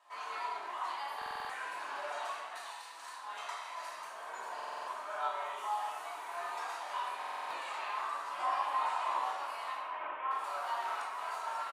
crowd restaurant ambience